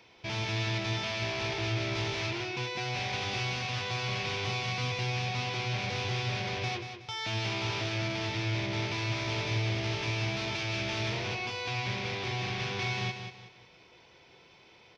Original live home recording